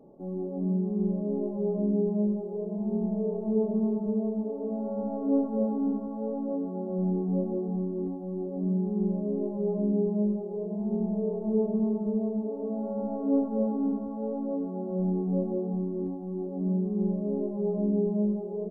FM pad
A little loop of a pad in a volca FM synth, 120BPM.
ambiance, digital, electronic, fm-synth, fm-synthesizer, korg, pad, synth, synthesizer, volca, volca-fm